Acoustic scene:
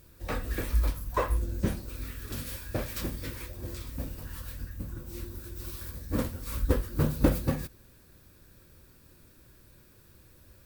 restroom